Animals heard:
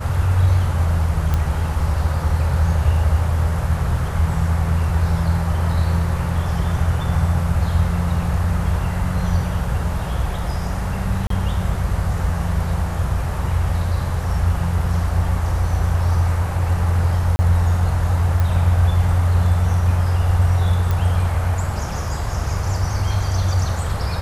Gray Catbird, Ovenbird